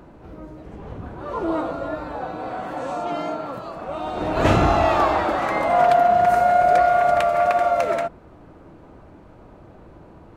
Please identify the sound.
Lucha Libre, Mexican Wrestling, Mission District, San Francisco